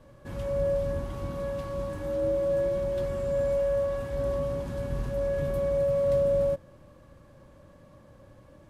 Tornado Sirens - Tulsa
Tornado sirens running on April 28, 2020 in Tulsa, Oklahoma. Recorded while standing under a carport. Started recording at the end of one cycle, some time passes and then multiple tornado sirens in succession begin to blare across the city.
disaster, nature, siren, storm, weather